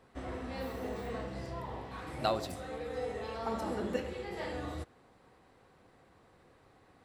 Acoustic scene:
cafe